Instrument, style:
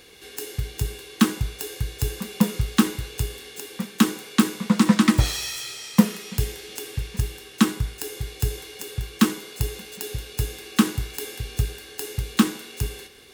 drum kit, hiphop